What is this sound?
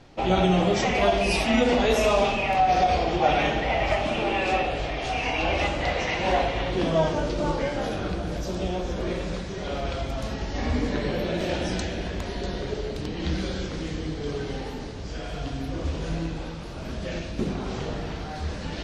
at the bus station
getting around Berlin on local transport
berlin, germany, public-transport, publictransport, tram, traveling, trip